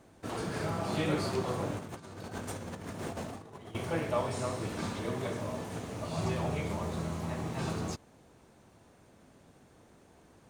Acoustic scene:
cafe